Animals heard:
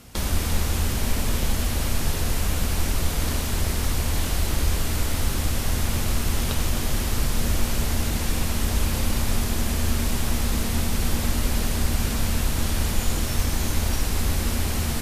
Brown Creeper